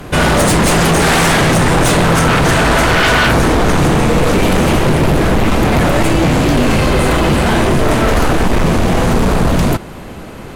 Mall Macys Outside transition
Part of the Dallas-Toulon exchange project.
Time: April 1st 2011, 12:46
Recording from inside the mall to inside Macy's (clothing store). Go down escalator stairs and out the store to the parking lot.
Density: 4
Polyphony: 5
Chaos/order: 3
Busyness: 4
transition, field-recording, mall, store, parking, dallas, outdoor, indoor